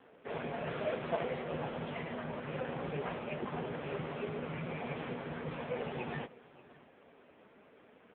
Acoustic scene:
restaurant